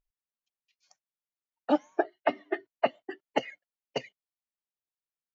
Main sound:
cough